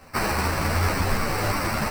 Behind the arcade on 12th Street in Ocean City recorded with DS-40 and edited and Wavoaur.